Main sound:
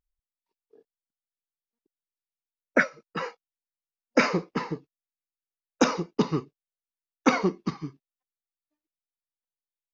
cough